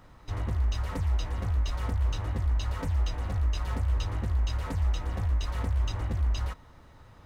Dark Techno Sound Design 05
Dark Techno Sound Design
Dark, Design